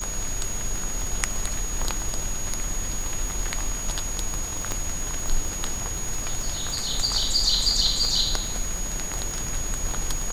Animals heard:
Ovenbird